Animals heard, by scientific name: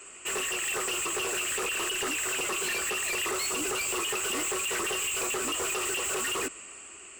Boana bischoffi, Boana faber, Dendropsophus minutus, Leptodactylus latrans, Sphaenorhynchus surdus